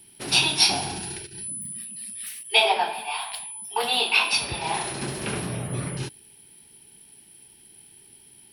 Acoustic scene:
elevator